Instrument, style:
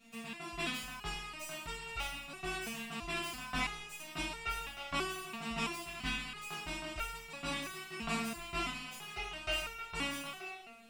drum kit, latin